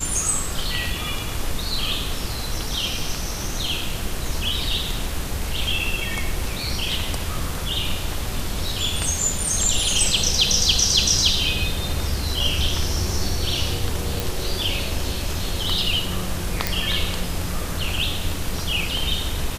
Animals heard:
American Crow, Black-throated Blue Warbler, Blackburnian Warbler, Ovenbird, Red-eyed Vireo, Wood Thrush